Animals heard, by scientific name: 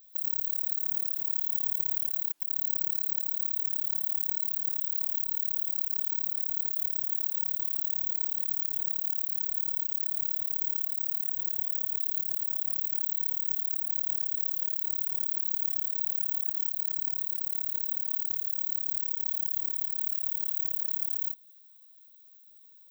Anelytra tristellata